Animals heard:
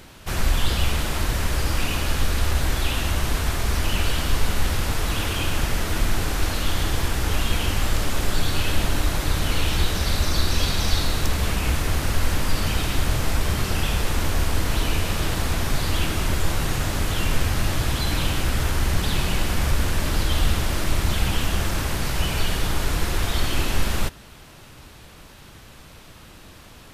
Ovenbird, Red-eyed Vireo